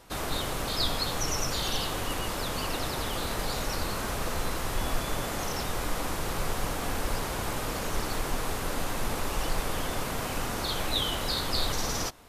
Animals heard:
Dusky Flycatcher, Fox Sparrow, Mountain Chickadee, Western Tanager